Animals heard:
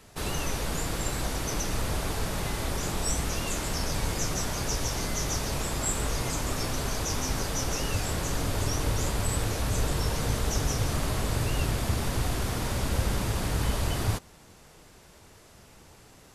Chestnut-capped Brushfinch